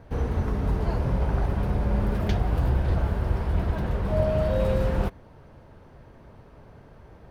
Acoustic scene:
bus